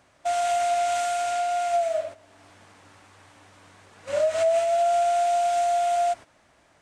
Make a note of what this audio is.
Steam Whistle at the Barncroft Mill Engine in Lancashire. Ambient escaping steam sound from a vent between blasts of whistle. Whistle was sounded once. Edited to give four blasts. Audio taken from a video camera recording
Barncroft-mill-engine-steam-whistle, field-recording, Live-steam